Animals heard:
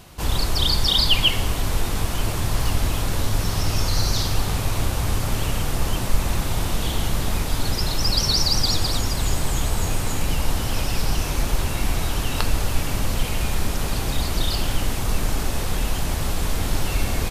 American Robin, Black-and-white Warbler, Black-throated Blue Warbler, Chestnut-sided Warbler, Mourning Warbler